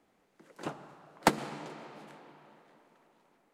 20150712 car.door.opens.01
Car door opens in an underground, almost empty parking. Shure WL183 into Fel preamp, PCM M10 recorder
automobile, car, door, driving, field-recording, parking, underground, vehicle